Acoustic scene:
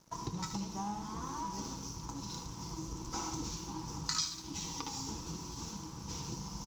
restaurant